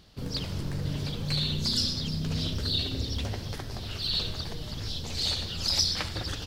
bird ambiance
field recording with lots of birds @ a village in Spain.
First recording in a group of seven.
ambient, village